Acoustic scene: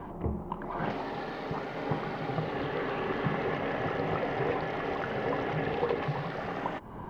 restroom